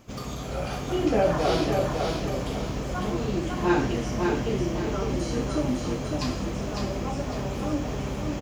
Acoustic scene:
crowded indoor